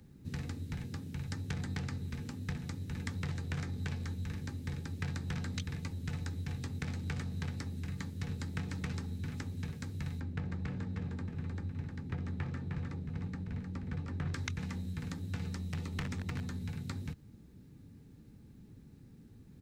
drum fragments music composition toolbox
fragments, composition, drum, music, toolbox